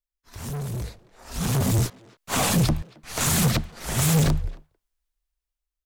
Creating wooshes from rubbing a carboard box with a woodn stick. Normalised.
wood, movement, stinger, woosh, cardboard